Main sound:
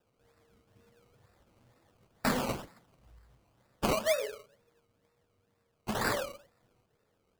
sneeze